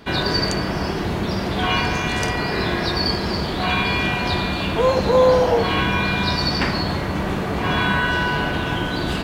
20070120.collared.dove.02
mid-side stereo recording of a couple of Collared doves resting on the plants at my balcony. You can hear the noise of their fluttering at the end when they got scared and left. Chruch bells, canaries, and city noise in background. Senn ME66+AKG CK94 > Shure FP24 > Edirol R09